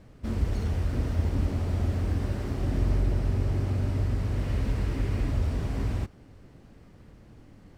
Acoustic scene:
bus